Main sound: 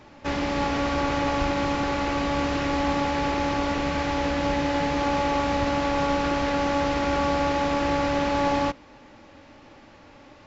fan